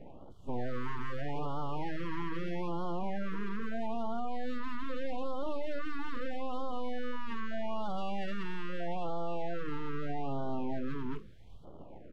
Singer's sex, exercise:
male, scales